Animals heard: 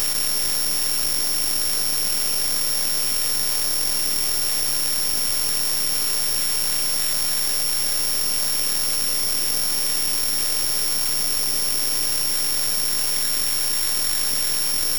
Hermit Thrush, Ovenbird